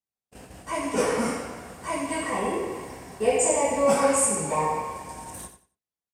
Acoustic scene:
subway station